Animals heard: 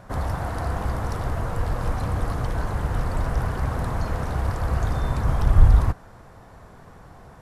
American Robin, Black-capped Chickadee